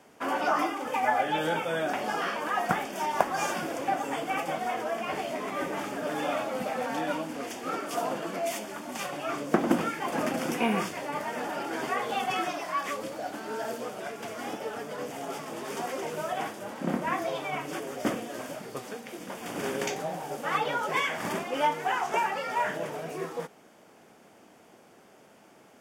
indigenous village medium crowd busy activity gathered under big hut for meeting and preparing food +cleaning and scaling fish on table left spanish voices Colombia 2016